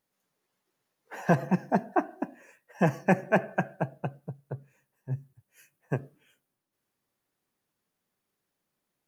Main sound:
laughter